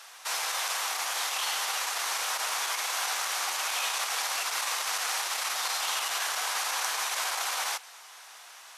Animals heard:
Red-eyed Vireo